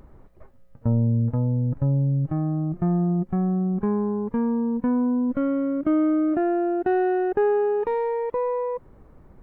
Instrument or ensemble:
electric guitar